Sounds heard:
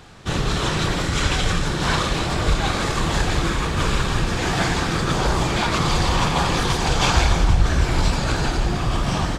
train, rail transport, vehicle